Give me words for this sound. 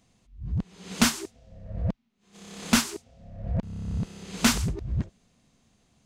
Reverse snare percussion loop
8-bit, awesome, game, hit, loops, music, sample, synth, synthesizer, video